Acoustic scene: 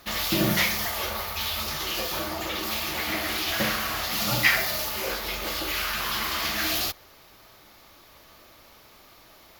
restroom